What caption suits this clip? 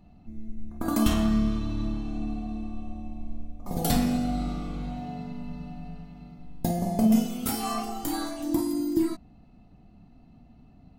Short soundscapes generated in the percussion synthesizer Chromaphone, a physical modeling synthesizer, recorded live to disk. In honor of the great abstract guitarist Fred Frith.
fret, mallet